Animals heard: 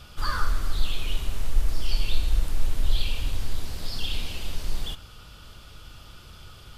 American Crow, Red-eyed Vireo